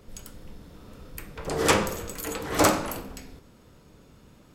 open lock 1
This sound is part of the sound creation that has to be done in the subject Sound Creation Lab in Pompeu Fabra university. It consists on a person opening a door.
close, door, open, squeak, UPF-CS14, wood, wooden